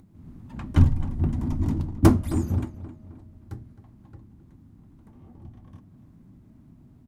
Turning door handle
As soon as I got back home I decided to record some more sounds for dare-12. These are sounds of my house that I have been wanting to record for a long time.
This is the sound of slowly turning the door handle on a door in my house. It can make quite an irritating squeaking sound. I turned the door handle much slower than I normally would for maximum effect.
Recorded with a handheld Zoom H1. 10cm away from the door handle, using the recorder's built in mics.